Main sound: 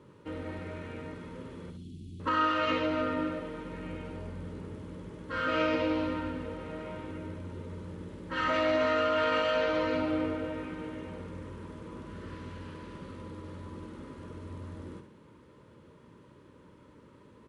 train